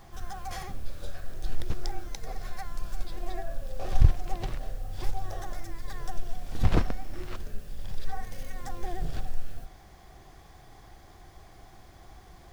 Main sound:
mosquito